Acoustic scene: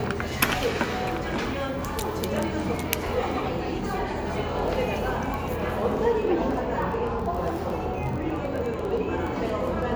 cafe